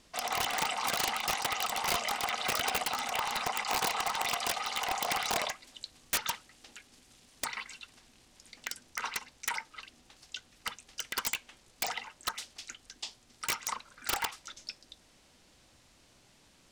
Correr el vino :: Racking wine
Es frecuente hacer vino artesanal en el Valle del Tiétar.
"Correr el vino" es dejarlo salir lentamente de la tinaja a otro recipiente para decantarlo tras la fermentación.
En el audio se escucha el chorro del vino saliendo de la tinaja, el llenado de una garrafa y comentarios sobre el vino.
Grabado en el invierno del 2015 en el pajar de Félix.
It is frequent to make artisanal wine in the Tietar valley.
Racking is moving wine from one barrel to another using gravity to decant it after fermentation.
You can hear the wine trickling out of the barrel, filling out a bottle and opinions on wine.
Recorded in the winter of 2015 at Felix's barn.
splash, flow, La-Adrada, liquid, artesania, Spain, trickle, lore, vino, liquido, tradiciones